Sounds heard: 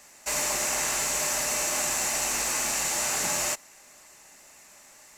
vacuum cleaner